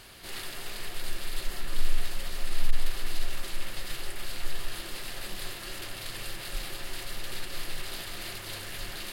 chaudiere-defaut
My water heater is defective and makes noise like hell
machine, boiler, heating, heater